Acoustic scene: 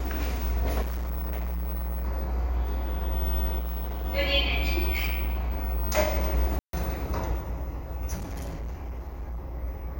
elevator